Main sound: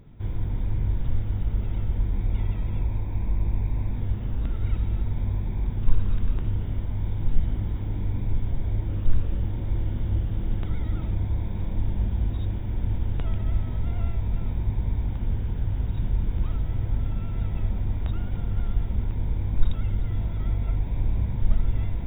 mosquito